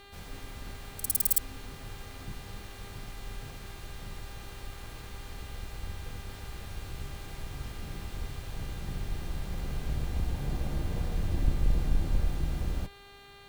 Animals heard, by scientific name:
Euthystira brachyptera